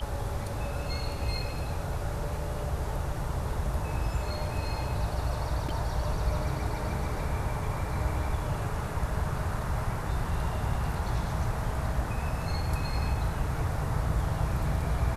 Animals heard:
Blue Jay, Northern Cardinal, Swamp Sparrow